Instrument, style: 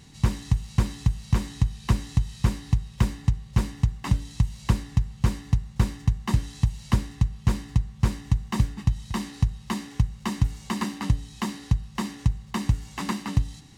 drum kit, jazz